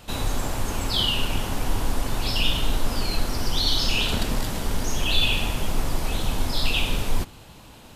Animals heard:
Black-capped Chickadee, Black-throated Blue Warbler, Blackburnian Warbler, Red-eyed Vireo